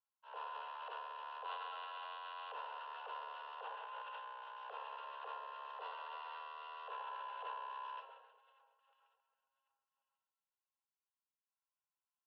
2013 rave 110 bpm 1
1. part of the 2013 rave sample. Rave techno like instrumental loop